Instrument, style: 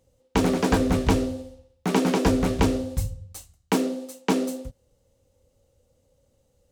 drum kit, funk